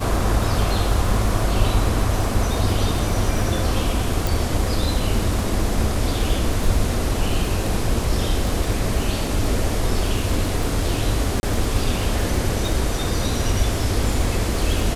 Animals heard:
Red-eyed Vireo, Song Sparrow